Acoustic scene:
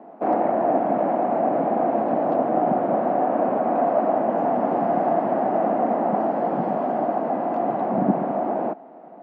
street